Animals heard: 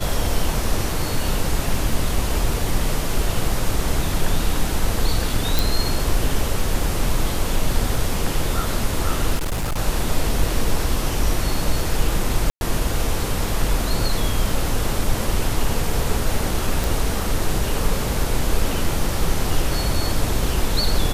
American Crow, Black-throated Green Warbler, Eastern Wood pewee